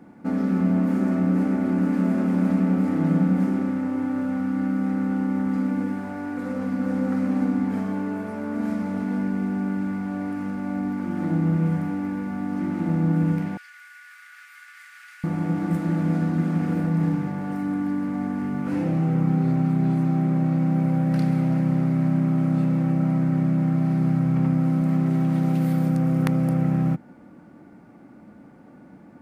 Loreta Organ
Live-recorded Organ performance in Loreta Prague Castle.
musician, music, organist, live-music, church, live, live-recording, organ, live-performance, performing